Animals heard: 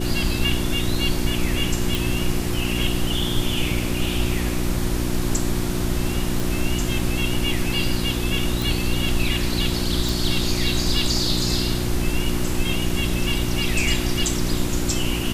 Eastern Wood pewee, Ovenbird, Red-breasted Nuthatch, Scarlet Tanager, Veery